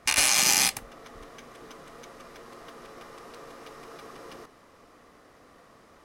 wind up bathroom fan timer
wind, up, fan, timer, bathroom, ticking